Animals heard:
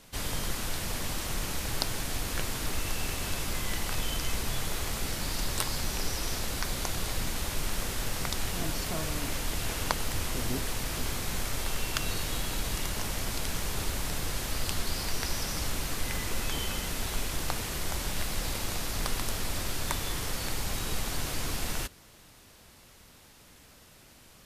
Black-throated Blue Warbler, Hermit Thrush